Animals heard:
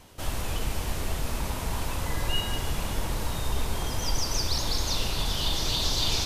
Black-capped Chickadee, Chestnut-sided Warbler, Ovenbird, Wood Thrush